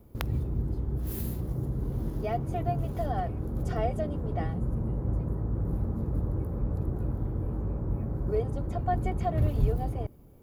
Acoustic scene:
car